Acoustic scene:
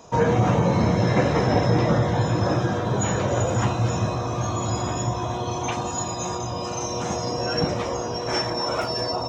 subway